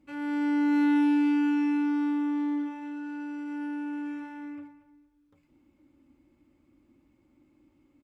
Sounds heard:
bowed string instrument, musical instrument, music